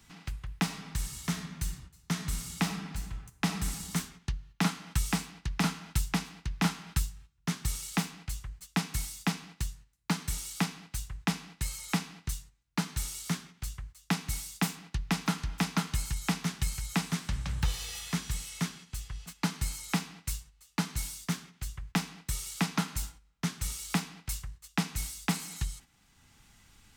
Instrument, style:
drum kit, afrobeat